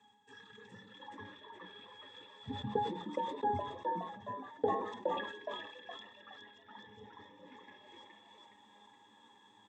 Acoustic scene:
kitchen